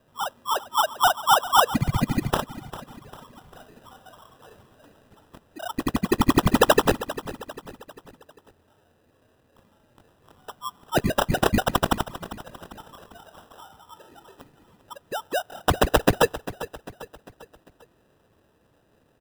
Nightingale song 4
Nightingale singing at dusk April, 25. 2010 in a forest near Cologne. Distant traffic and some jetplane noise. Low frequences filtered. Parabolic shield with Vivanco EM 35 plus preamp, Marantz PMD 671.
bird, bird-song, csalogany, etelansatakieli, field-recording, forest, fulemule, luscinia-megarhynchos, nachtegaal, nachtigall, nature, nightingale, rossignol, rossignol-philomele, rossinyol, rouxinol, ruisenor-comun, slowik-rdzawy, sornattergal, spring, sydlig-nattergal, sydnaktergal, usignolo